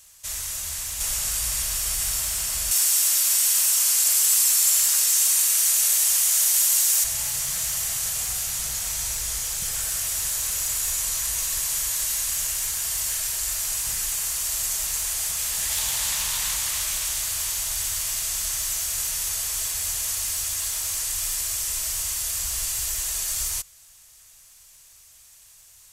Liquid Nitrogen
I was walking down a street and there was a man at the back of a van, doing what appears to be the refilling of nitrogen tanks. No idea which of the stores in the street it was for.
Recorded with Zoom H2. Edited with Audacity.
noisy, psh, pshh, flow, nitrogen, cooling, pressure, cold, noise, gas, chemical, poison, shhh, liquid, pssh, air, chemistry, coolant